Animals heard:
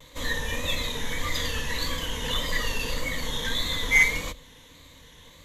Apapane, Iiwi